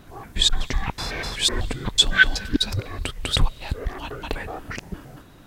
A granular treatment of female voices. The grain length is very long.